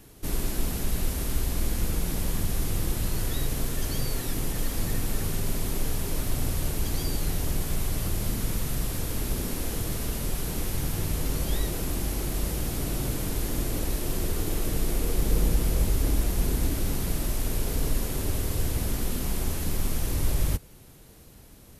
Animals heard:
Erckel's Francolin, Hawaii Amakihi